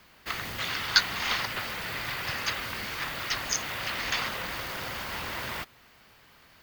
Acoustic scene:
elevator